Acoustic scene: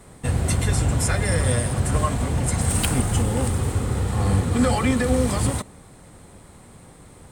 car